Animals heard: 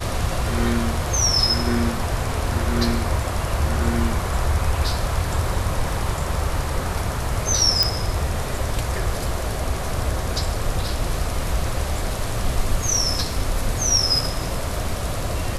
Red-winged Blackbird